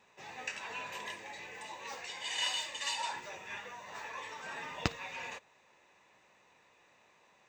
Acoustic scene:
restaurant